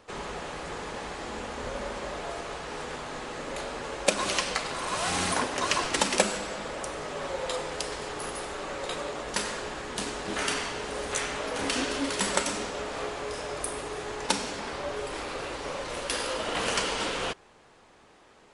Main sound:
sewing machine